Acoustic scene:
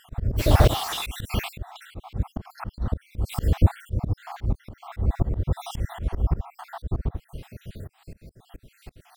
bus